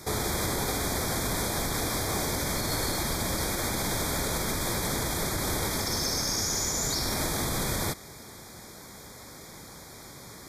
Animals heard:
Black-throated Green Warbler, Northern Parula